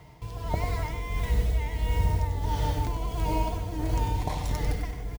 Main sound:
mosquito